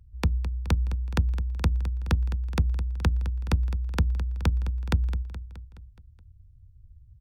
Deep Kick
A deep sub kick I made using Sylenth and a top kick from one of my personally made libraries. Light compression, equing, and some very slight limiting with plenty of headroom.
Deep, Trance, EDM, Sub, Electro, Trap, Main, Kick, House, Trip, Room, Progressive